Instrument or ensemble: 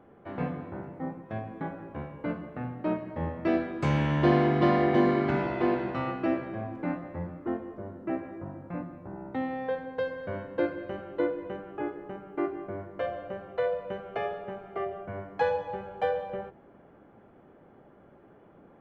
solo piano